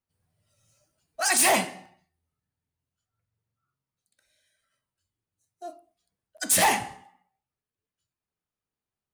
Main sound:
sneeze